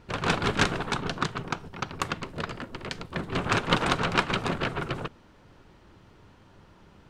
flag flap 2
Flag flapping in the wind
flag, flapping, wind